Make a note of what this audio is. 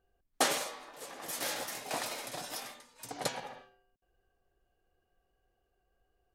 Metal Crash
Various metals clashing. Recorded with AKG-C414 microphone.
impact, crash, hit, bang, metal